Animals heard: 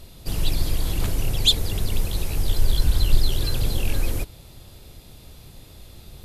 Erckel's Francolin, Eurasian Skylark, Hawaii Amakihi